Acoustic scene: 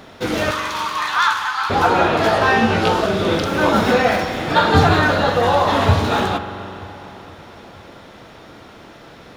crowded indoor